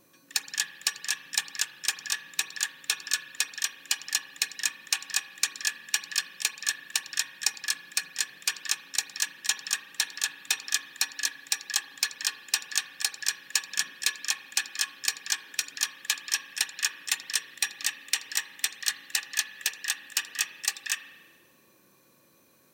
20090405.clock.mono.dry
clock ticking. Sennheiser MKH 60 into Shure FP24 preamp, Edirol R09 recorder
tic, machine, time, timer, clock, ticking, tac